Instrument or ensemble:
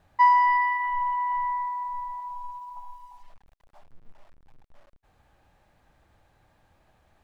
harpsichord